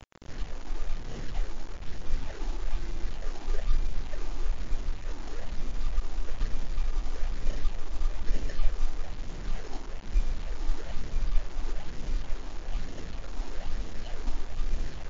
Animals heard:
Eastern Wood pewee, Ovenbird, Red-eyed Vireo